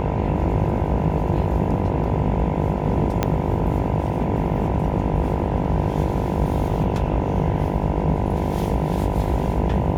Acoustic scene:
subway